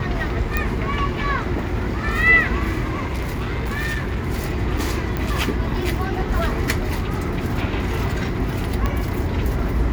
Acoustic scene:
residential area